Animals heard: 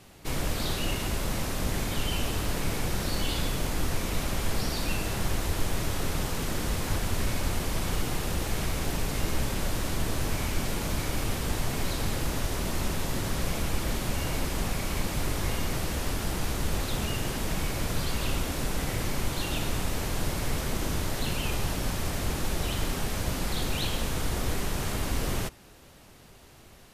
Red-eyed Vireo